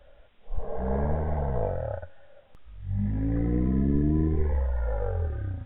Groaning sound. Recorded With Realtek High Definition Audio Headset. Edited with Audacity.